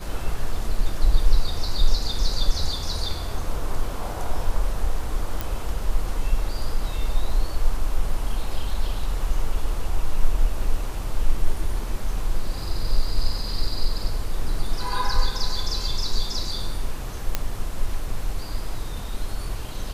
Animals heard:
American Robin, Eastern Wood pewee, Golden-crowned Kinglet, Mourning Warbler, Ovenbird, Pine Warbler, Red-breasted Nuthatch